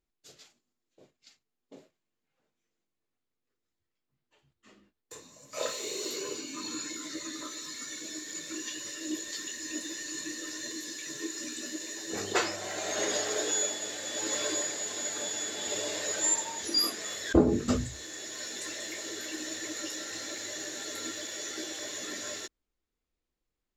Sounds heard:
door open close, running water, vacuum cleaner